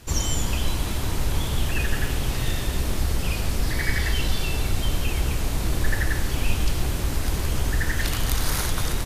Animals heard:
American Robin, Eastern Wood pewee, Hermit Thrush, Ovenbird, Winter Wren, Wood Thrush